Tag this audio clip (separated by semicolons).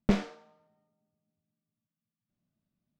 snare; dry; drum; real; stereo; instrument; multi; velocity